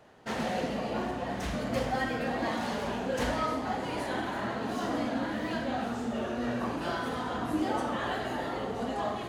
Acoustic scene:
crowded indoor